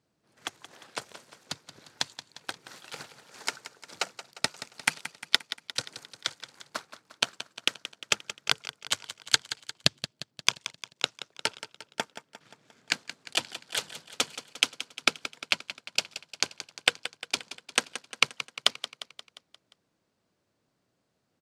forest stick sticks wood hit carpenter woodcutter axe handmade manual work craft crafting handcraft handcrafting
hit, forest, craft, woodcutter, handcrafting, work, stick, axe, handmade, handcraft, wood, carpenter, manual, sticks, crafting